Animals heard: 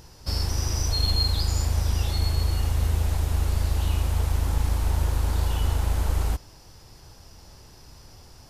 Black-throated Green Warbler, Red-eyed Vireo